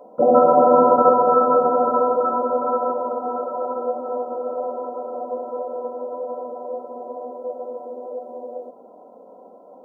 KFA18 100BPM
A collection of pads and atmospheres created with an H4N Zoom Recorder and Ableton Live
spacey, electronica, pad, far, chillwave, euphoric, ambience, distance, melodic, atmospheric, warm, calm, polyphonic, chillout, soft